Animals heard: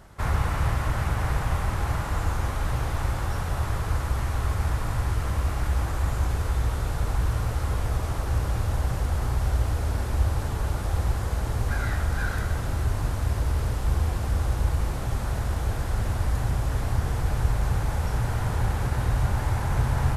American Crow